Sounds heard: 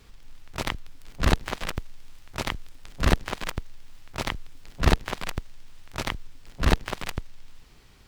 crackle